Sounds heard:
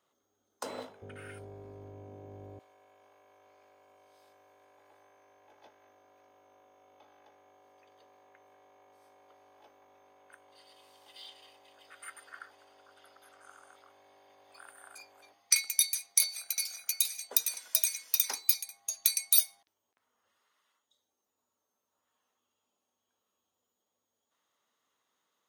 coffee machine, cutlery dishes